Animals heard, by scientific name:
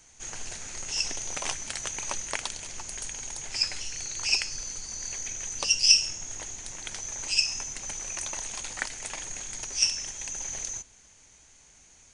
Dendropsophus minutus, Elachistocleis matogrosso